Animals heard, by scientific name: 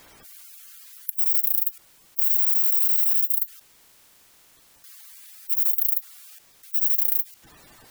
Platycleis affinis